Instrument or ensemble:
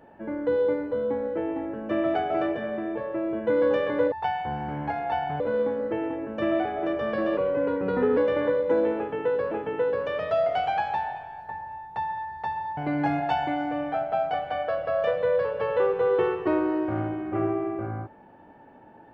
solo piano